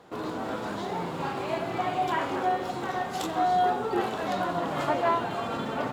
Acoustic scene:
crowded indoor